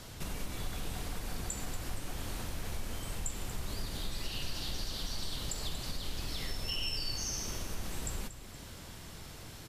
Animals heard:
Black-throated Green Warbler, Eastern Phoebe, Ovenbird, Scarlet Tanager